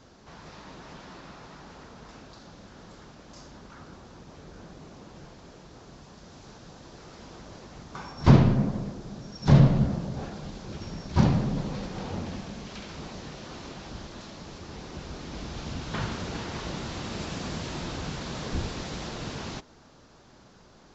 Tapping the door on the wind
Horror sound of tapping and clanging doors at the wind. Can be useful for any horror movie.
abstract, ambient, art, atmospheric, clanging, dark, deep, disturbing, drama, dramatic, fear, ghosts, haunting, horror, mystery, open, patter, scary, sinister, slap, suspense, tapping, tension, terror, threat, wind